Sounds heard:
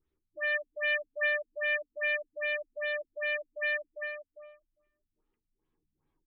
wind instrument and woodwind instrument, musical instrument, music